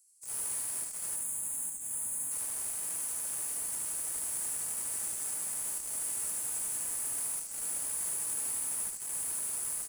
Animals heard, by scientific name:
Cicadatra atra